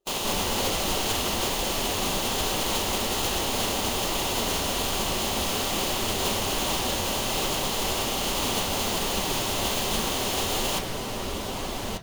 sas ouverture
airlock, machine, open, science-fiction, sci-fi